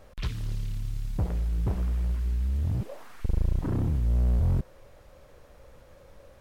res out 12
In the pack increasing sequence number corresponds to increasing overall feedback gain.
automaton, chaos, computer-generated, feedback-system, neural-oscillator, synth